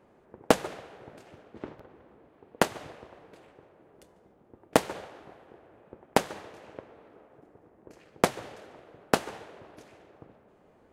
Some smallish fireworks at semi-close perspective, not much cheering.
AKG C522, DMP3, M-Audio 1010, Ardour.
fireworks, new-years-eve, pyrotechnic